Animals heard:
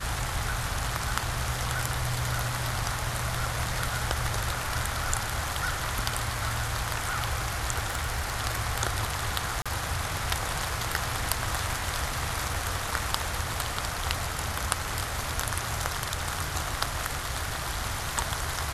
American Crow